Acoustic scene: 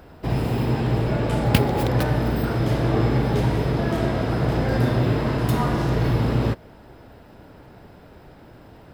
subway station